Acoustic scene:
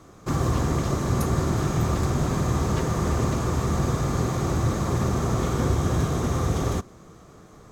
subway station